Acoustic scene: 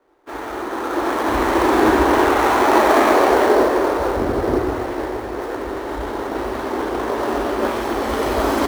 street